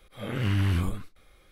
A low pitched guttural voice sound to be used in horror games, and of course zombie shooters. Useful for a making the army of the undead really scary.
Zombie, Evil, Talk, indiedev, Ghoul, Speak, Voice, videogame, gamedeveloping, games, game, arcade, Undead, Voices, indiegamedev, Vocal, gamedev, videogames, horror, Lich, gaming, Monster, sfx, Growl